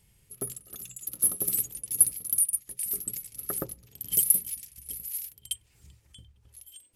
20180427 Iron chain
metal, metallic, Foley, rattling, rattle, chain, prison, onesoundperday2018, iron